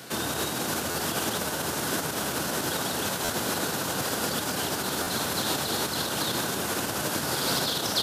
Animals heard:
Eastern Wood pewee, Ovenbird